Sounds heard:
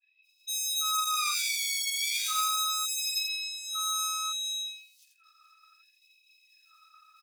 wind instrument and woodwind instrument, musical instrument, music